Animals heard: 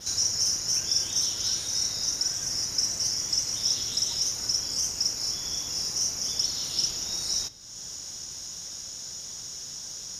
Dusky-capped Greenlet, Fasciated Antshrike, Piratic Flycatcher